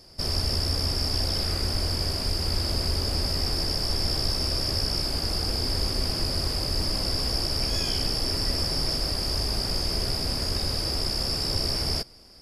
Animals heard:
Blue Jay